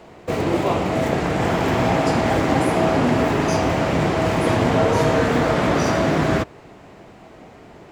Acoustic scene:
subway station